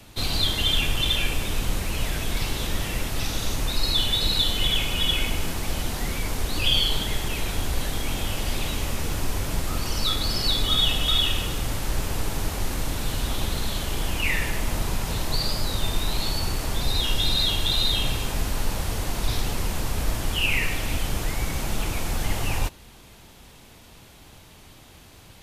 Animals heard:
American Crow, Eastern Wood pewee, Rose-breasted Grosbeak, Veery